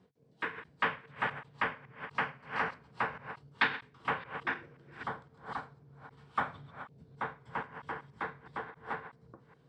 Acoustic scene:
kitchen